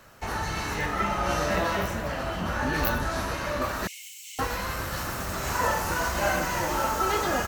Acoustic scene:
cafe